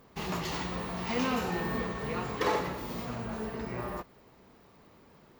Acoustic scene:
cafe